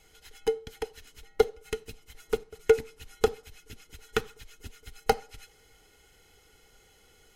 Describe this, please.
Stomping & playing on various pots